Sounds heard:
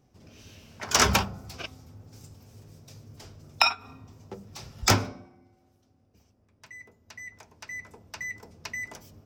cutlery dishes, microwave